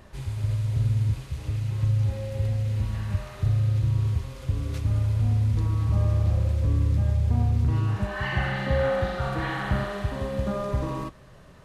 Collab with AdDm featuring Coco the parrot.Recorded directly into Cubase then sent to Holland for further processing. Sampled, stretched, manipulated.Featured on Infinite Sectors collab cd dedicated to animal tracks...